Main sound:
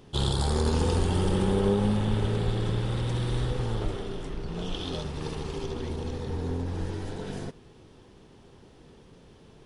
car